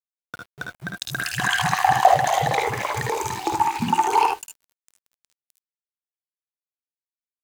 pouring in some wine